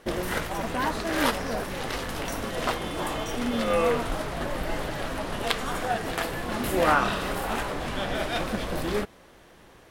Street market on the Helvetiaplatz in Zurich
fleamarket, gravel, gravelspace, h1, helvetiaplatz, market, outdoor, people, selling, stereo, street, switzerland, talking, wave, zoom, zurich